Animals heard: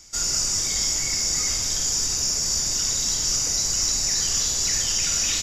Buff-breasted Wren, unidentified bird